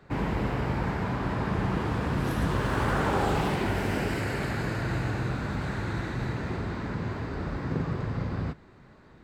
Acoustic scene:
street